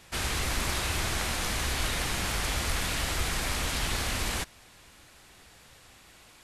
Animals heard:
Red-eyed Vireo